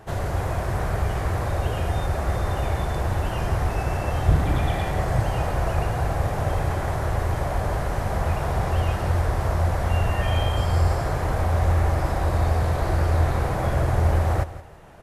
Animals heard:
American Robin, Wood Thrush, unidentified bird